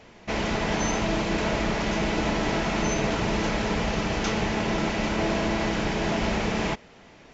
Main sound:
fan